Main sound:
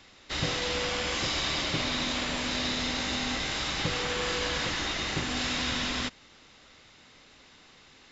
slide rail